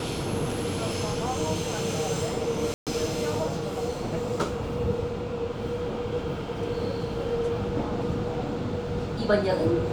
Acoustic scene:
subway